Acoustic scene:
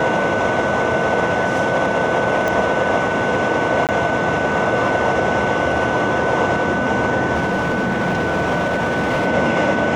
subway